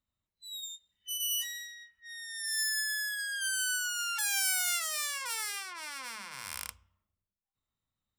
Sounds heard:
squeak